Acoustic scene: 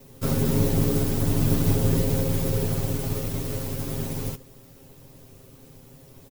elevator